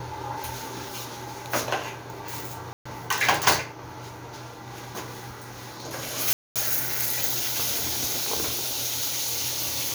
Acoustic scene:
restroom